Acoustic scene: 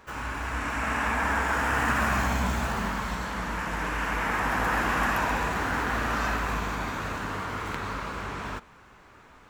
street